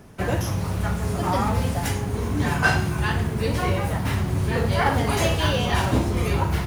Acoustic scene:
restaurant